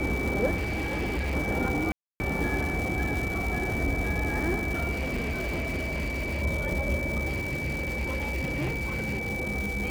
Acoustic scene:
subway